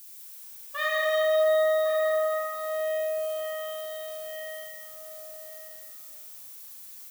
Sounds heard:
wind instrument and woodwind instrument, musical instrument, music